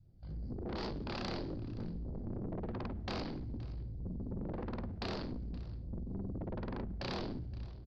Guitar Noise Slice
Other than cutting, slicing-- no effects were applied. Guitar.
Effects, Effect, Guitar